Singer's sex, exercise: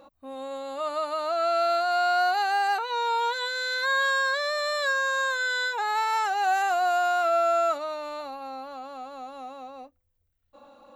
female, scales